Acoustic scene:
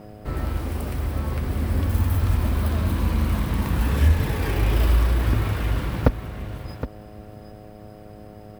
street